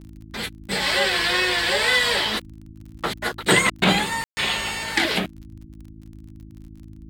My forklift recorded using my phone at work. If you cut out sections, scramble them and fool around with the speed in the sound, I think you can get a great variety of pneumatic and robot-sounding sounds out of it.